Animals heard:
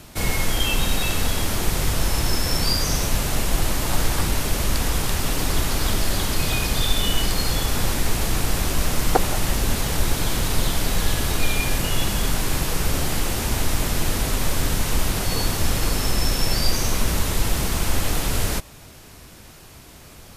Black-throated Green Warbler, Hermit Thrush, Ovenbird